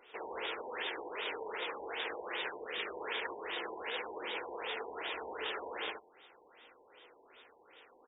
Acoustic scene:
restroom